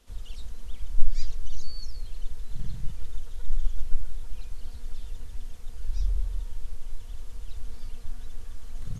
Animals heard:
Chukar, Hawaii Amakihi, House Finch, Warbling White-eye